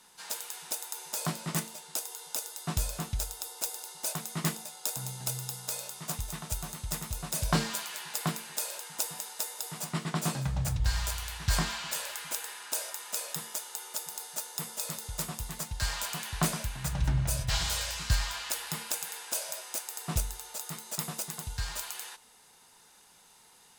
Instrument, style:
drum kit, jazz